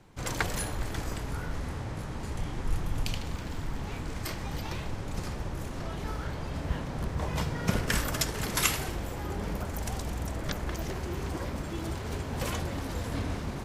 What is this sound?
Street Ambience (Bicycles!), Amsterdam, NL
Couple of recordings of the streets of Amsterdam, medium to heavy traffic - lots of bikes and scooters!
city, moped, noise, people, bike, pedaling, road, urban, ambient, street, scooter, field-recording, freewheel, traffic, bicycle, cars, town, ambience